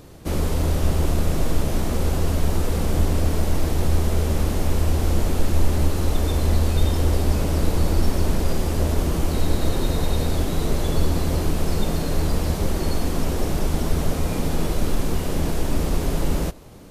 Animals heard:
Hermit Thrush, Winter Wren